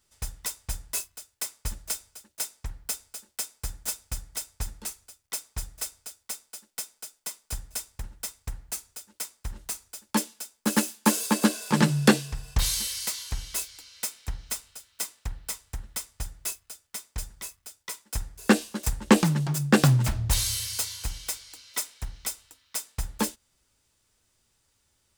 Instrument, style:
drum kit, neworleans